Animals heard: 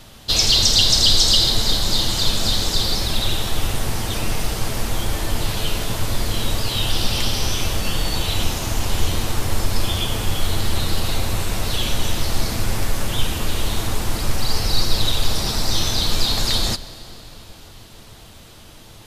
Black-throated Blue Warbler, Black-throated Green Warbler, Mourning Warbler, Ovenbird, Red-eyed Vireo, Scarlet Tanager